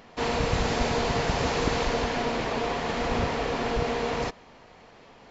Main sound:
fan